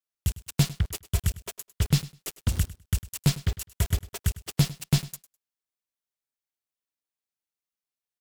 Drumloop - Free Try 1 (90 BPM)
With swing, to combine with the others "Free Try" ones.
Created with FrutyLoops Studio.